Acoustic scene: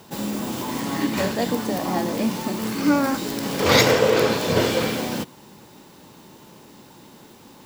cafe